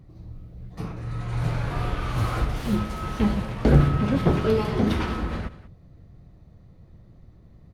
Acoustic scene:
elevator